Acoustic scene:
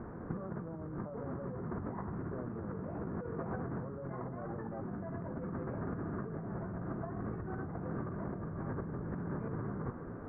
subway